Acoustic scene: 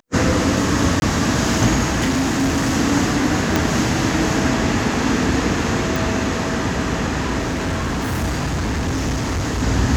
subway station